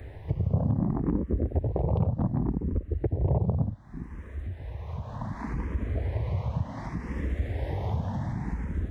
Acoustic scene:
street